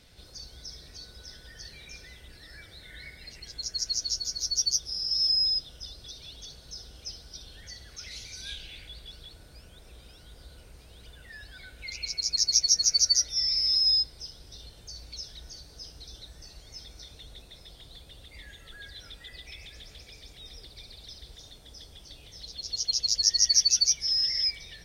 Yellowhammer (Emberiza citrinella) singing it's hammering song on a willow tree near in bush land near a lake north of Cologne. Marantz PMD671, Vivanco EM35 on parabolic shield.
spring, Emberiza-citrinella, birdsong, yellowhammer